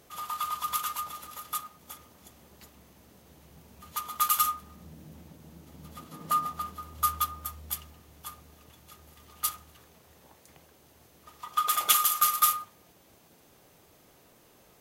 playing-the-heater2
Recorded in a hotel's bathroom - heater with bars is really great instrument.
heater, bathroom